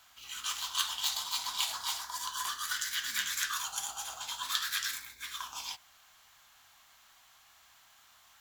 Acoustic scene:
restroom